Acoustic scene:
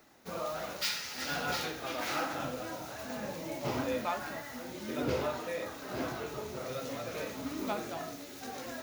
restaurant